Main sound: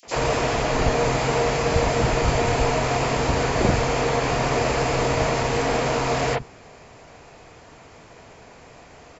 fan